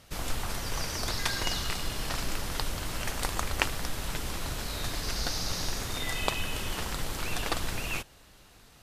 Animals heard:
American Robin, Black-throated Blue Warbler, Chestnut-sided Warbler, Wood Thrush